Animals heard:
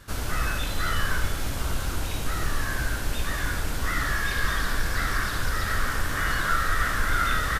American Crow, American Robin, Hermit Thrush, Ovenbird